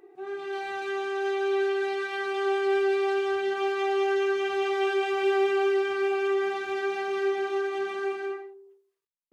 One-shot from Versilian Studios Chamber Orchestra 2: Community Edition sampling project.
Instrument family: Strings
Instrument: Cello Section
Articulation: vibrato sustain
Note: F#4
Midi note: 67
Midi velocity (center): 63
Microphone: 2x Rode NT1-A spaced pair, 1 Royer R-101.
Performer: Cristobal Cruz-Garcia, Addy Harris, Parker Ousley